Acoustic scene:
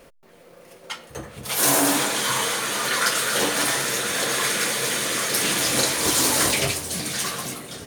kitchen